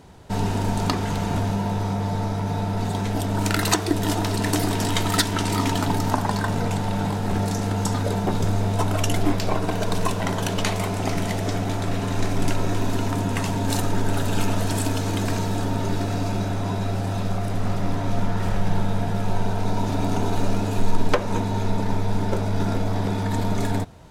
While shooting on location I was able to record some pretty squelchy sounds during a faggot making process.
I couldn't quite get the microphone where I wanted as camera was pretty insistent on not moving but these were recorded using a Sennheiser MKH416 shotgun microphone. A cardioid would've been better as the room had a lot of reverb. Next time maybe...